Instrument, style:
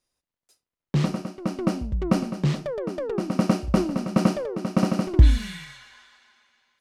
drum kit, hiphop